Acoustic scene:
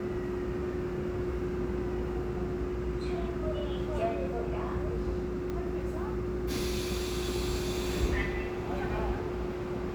subway